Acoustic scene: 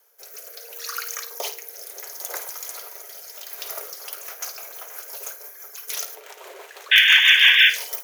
kitchen